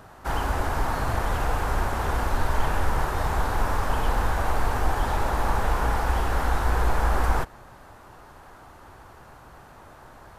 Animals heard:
Red-eyed Vireo